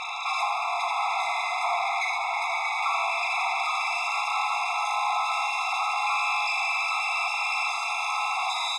"After the flu" is soothing, mellow, and full of emotion. It is suitable for use as music background in a film, in a podcast that calls for a peaceful, pleasant and emotive atmosphere, or as a stand-alone instrumental track. The music is really gentle and comforting to listen to, which is ideal for relaxation.
Thank you for listening.
You can find me on on:
Thank you for your cooperation.
Take care and enjoy this compositions!